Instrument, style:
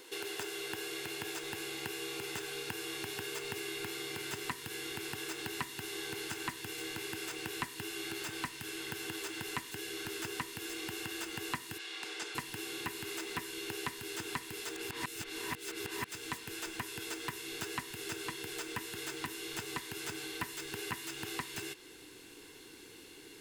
drum kit, afrocuban